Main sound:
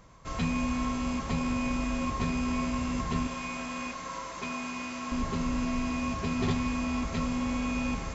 slide rail